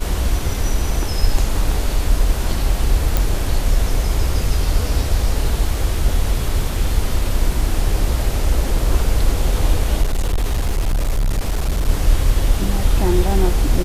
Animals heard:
Black-throated Green Warbler, Yellow-rumped Warbler